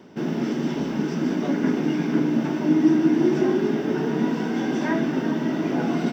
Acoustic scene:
subway